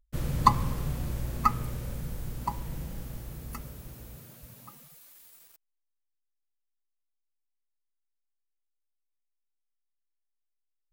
urinal flush roomy aimed at wall, closeup, and super-closeup
close, flush, roomy, urinal